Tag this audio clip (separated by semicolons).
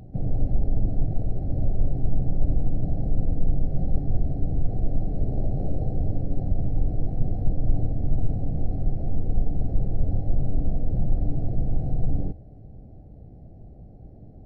soundscape; space; Mothership; atmosphere; atmos; ambience; ship; sci-fi; aliens